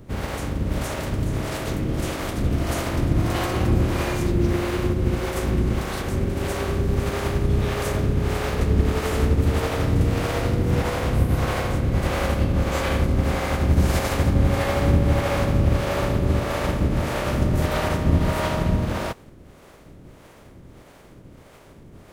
Bus on Freeway
Not so interesting, but may prove useful for someone. Sound of a diesel bus on the freeway. Lots of gearbox whine in this one. Bus slows for roundabouts. Max speed ~ 80 km/hr. Recording chain: Panasonic WM61-A home made binaurals - Edirol R09HR recorder.
passengers, gearbox, engine, accelerate, transport, gears, highway, motorway, bus, whine, road, motor, freeway, sunbus, palm-cove-cairns, coasting, decelerate